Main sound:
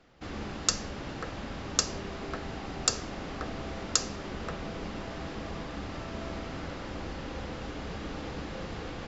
valve